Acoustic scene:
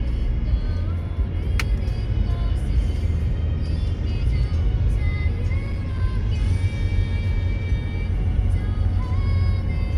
car